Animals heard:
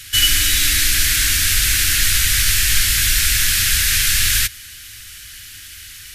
Hermit Thrush